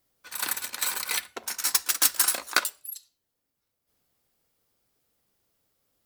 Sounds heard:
cutlery and silverware, domestic sounds and home sounds